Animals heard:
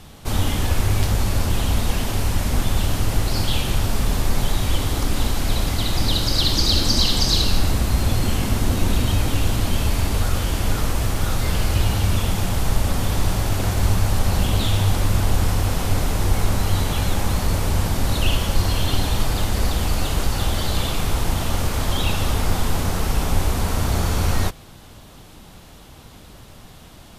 Black-capped Chickadee, Black-throated Blue Warbler, Black-throated Green Warbler, Ovenbird, Red-eyed Vireo